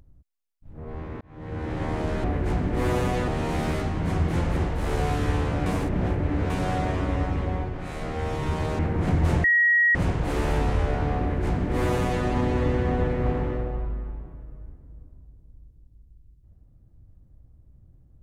evil villian theme
Music for a villian theme entrance, made in my DAW with some orchestral libraries, the instruments are: Horns, cimbasso, string sections, trombones, tubas.
thrill, music, fear, brass, phantom, blockbuster, vader, evil, orchestra, drama, cinematic, suspence, villian, dramatic, film, sinister, movie, powerful, terror